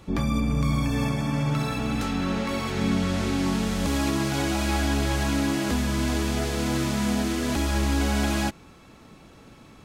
Dance Electro INTRO 04
Made with FL Studio Sytrus VST and more
club, house, rave, trance